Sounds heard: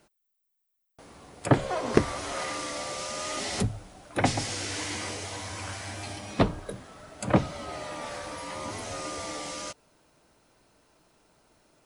car, motor vehicle (road), vehicle